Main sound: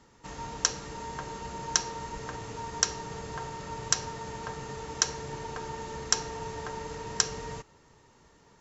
valve